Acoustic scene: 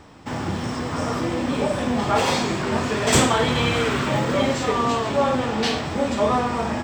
cafe